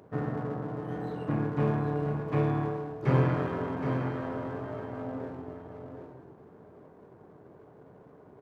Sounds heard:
piano, keyboard (musical), musical instrument, music